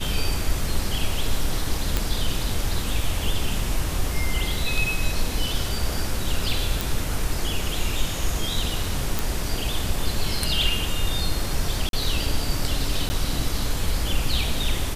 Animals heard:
Hermit Thrush, Ovenbird, Red-eyed Vireo